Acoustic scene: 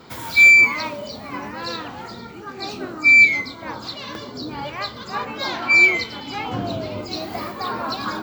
residential area